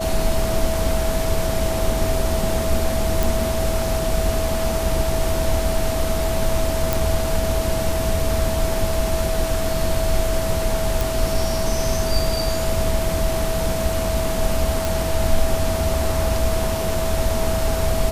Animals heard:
Black-throated Green Warbler